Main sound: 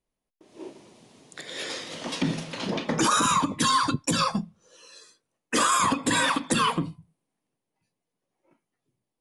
cough